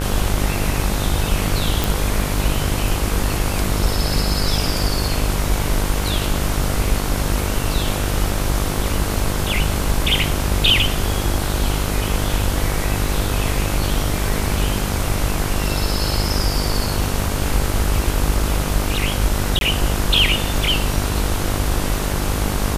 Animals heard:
American Robin, Orange-crowned Warbler, Western Tanager